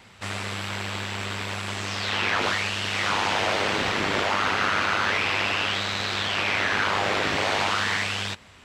Radio Noise & Mod Rez 1
some "natural" and due to hardware used radio interferences
radio, interferences